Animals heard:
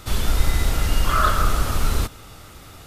Black-throated Blue Warbler, Common Raven, Eastern Wood pewee, Hermit Thrush, Red-eyed Vireo